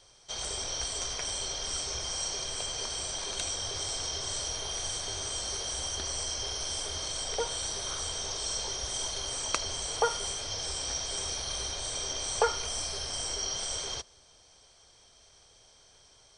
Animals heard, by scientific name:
Boana faber